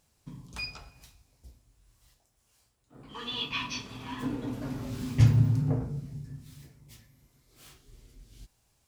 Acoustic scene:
elevator